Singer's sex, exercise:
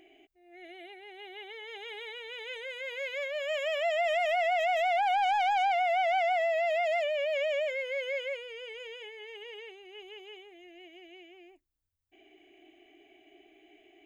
female, scales